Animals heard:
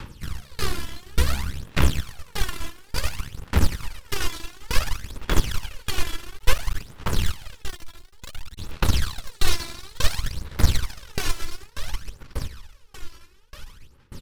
Northern Parula, Ovenbird, Red-eyed Vireo